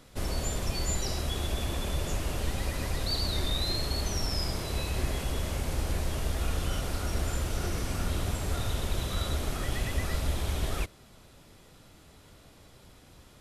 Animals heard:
American Crow, Black-capped Chickadee, Eastern Wood-Pewee, Song Sparrow, unidentified bird